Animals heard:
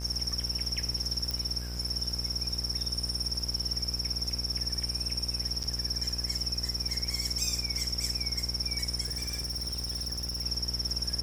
White-rumped Shrike